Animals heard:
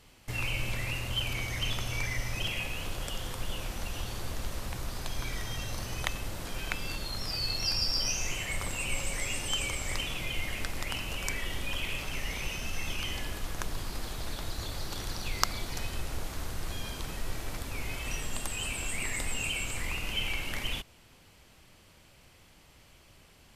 Black-and-white Warbler, Black-throated Blue Warbler, Blue Jay, Dark-eyed Junco, Ovenbird, Red-breasted Nuthatch, Rose-breasted Grosbeak